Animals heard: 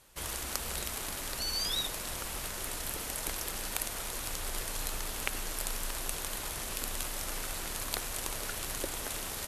Hawaii Amakihi